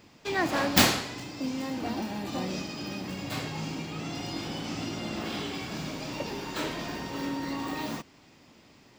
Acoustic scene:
restaurant